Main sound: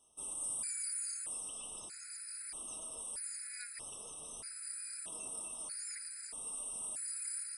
insect buzz